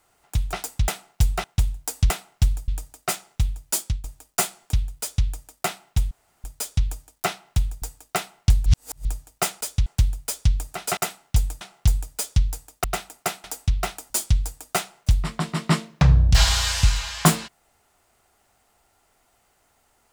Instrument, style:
drum kit, latin